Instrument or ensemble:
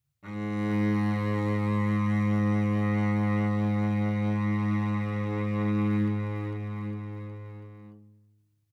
cello